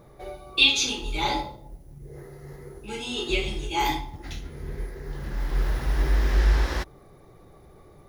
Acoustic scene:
elevator